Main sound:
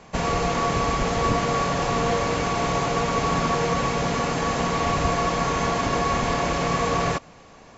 fan